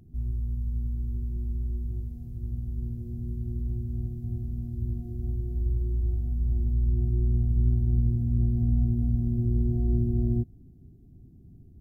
Mellow industrial atmosphere